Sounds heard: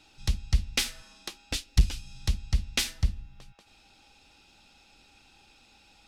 drum, drum kit, percussion, musical instrument, music